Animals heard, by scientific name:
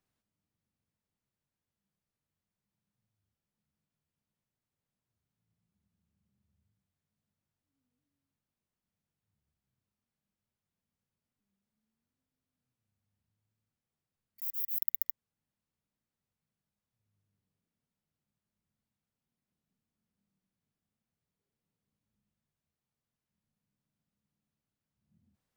Platycleis escalerai